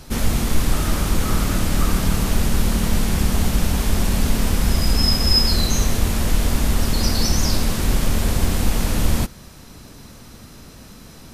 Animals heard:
American Crow, Black-throated Green Warbler, Magnolia Warbler